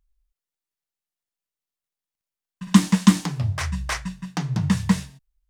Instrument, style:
drum kit, neworleans